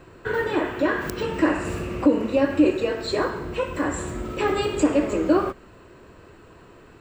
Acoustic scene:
subway station